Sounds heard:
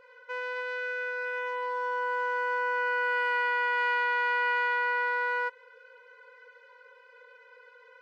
trumpet, brass instrument, musical instrument, music